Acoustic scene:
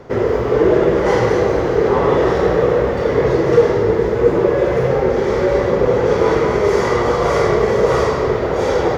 restaurant